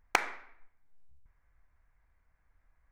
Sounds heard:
clapping, hands